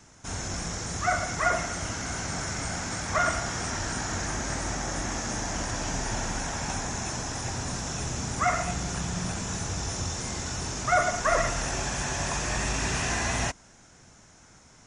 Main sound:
dog bark